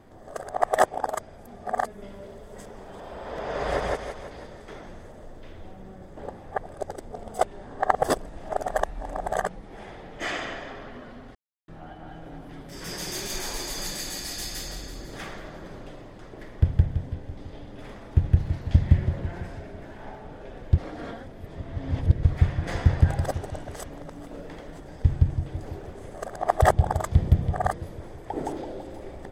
Musique concrete piece
concrete, musique, piece